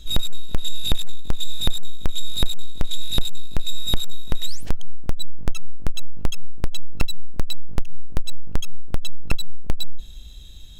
Rhythmic feedback loop generated from a No-Input Mixer